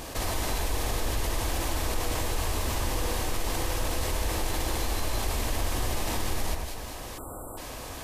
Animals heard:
Yellow-rumped Warbler